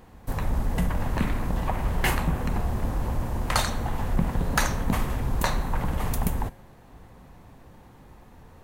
0065 Golf and birds
Playing golf, sounds of the balls and the grills. Birds. Some people talking
20120116